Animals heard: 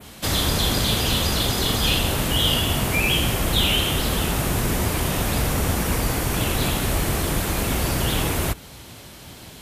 Ovenbird, Red-eyed Vireo, Scarlet Tanager